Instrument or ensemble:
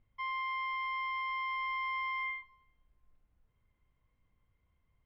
accordion